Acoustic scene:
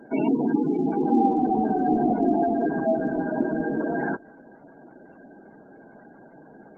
subway